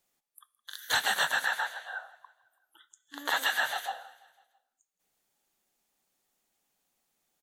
Snake Tongue Hiss
I made these for a cartoon snake when its tongue was tasting the air.
snake, hissing, tongue, cartoon, hiss